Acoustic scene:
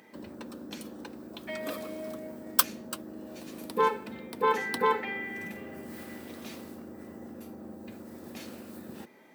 car